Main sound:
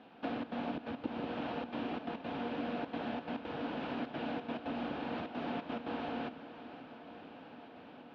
fan